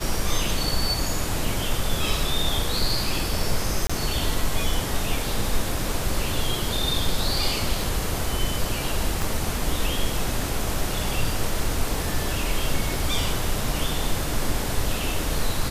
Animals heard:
Black-throated Blue Warbler, Black-throated Green Warbler, Hermit Thrush, Red-eyed Vireo, Yellow-bellied Sapsucker